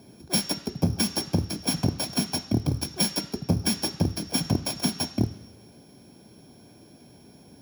this is my mouth recorded about 7years ago. Number at end indicates tempo